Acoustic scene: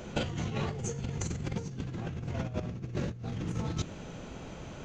subway